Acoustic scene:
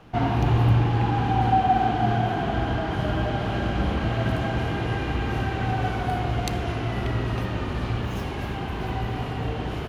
subway station